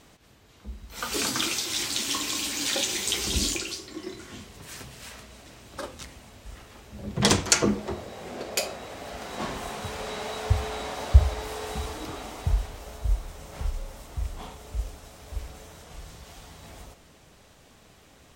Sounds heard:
door open close, footsteps, light switch, running water, vacuum cleaner